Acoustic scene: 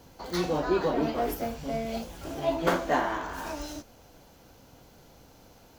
crowded indoor